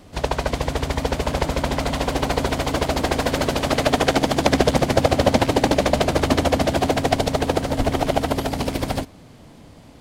A brief sound clip of a helicopter landing on the Wellington waterfront.